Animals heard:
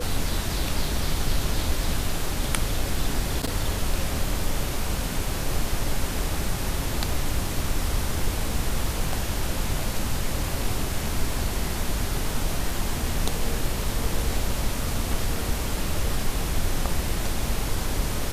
Ovenbird